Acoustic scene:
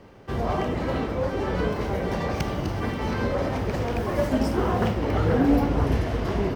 subway station